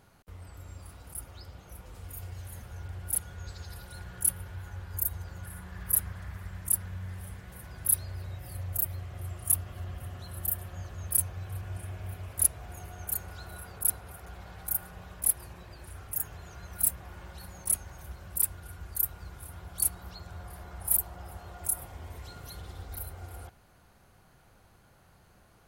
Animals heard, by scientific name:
Pholidoptera griseoaptera